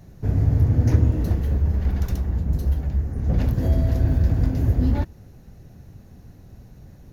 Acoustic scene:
bus